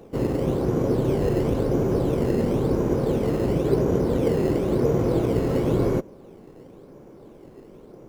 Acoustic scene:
subway